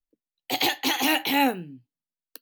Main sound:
throat clearing